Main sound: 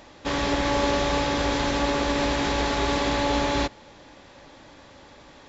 fan